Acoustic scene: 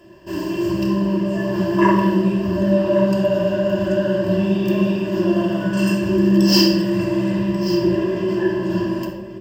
restaurant